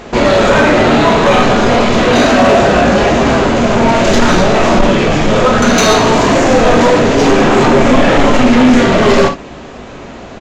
Coffeehouse Ambience: Crowded cafe, people talking, dishes and cutlery clanging, cash register opening, kitchen sounds.